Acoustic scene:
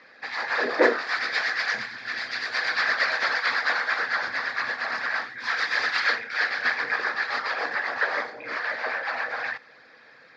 restroom